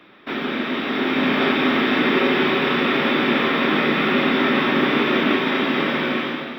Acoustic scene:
subway